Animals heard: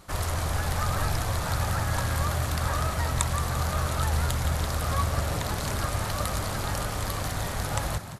Canada Goose